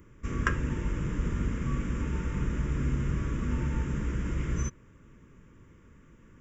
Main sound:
valve